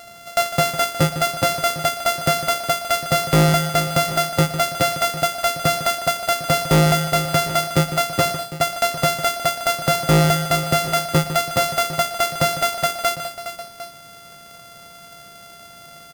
SATPS80S-02 02 EM Drums
Psytrance, Dance, Trance